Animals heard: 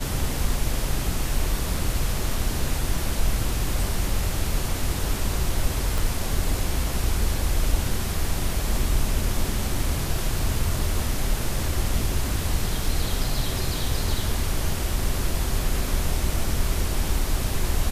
Ovenbird